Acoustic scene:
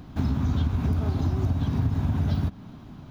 residential area